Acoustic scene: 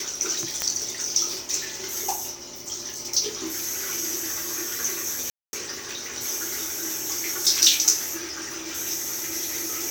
restroom